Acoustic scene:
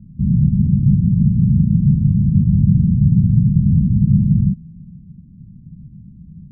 car